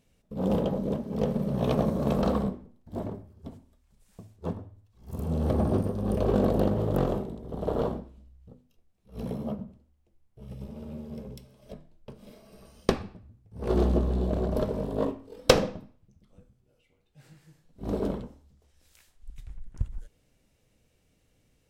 table scrape
scraping and banging tables.... the thing we do.... Recorded indoor with a zoom H4 and a sennheizer long gun microphone.
scrape, table